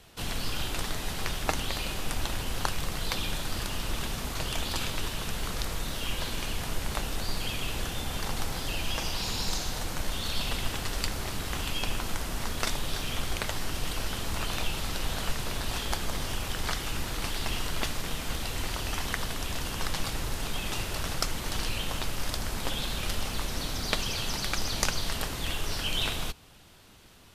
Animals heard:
Chestnut-sided Warbler, Ovenbird, Red-eyed Vireo